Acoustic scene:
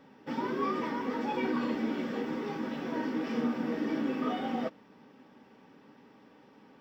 park